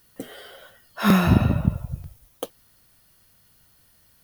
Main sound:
sigh